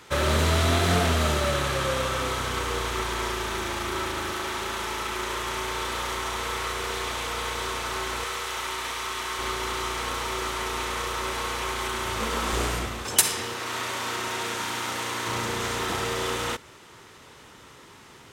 08 ambient motocycle
Sound of motorcycle
CZ, Czech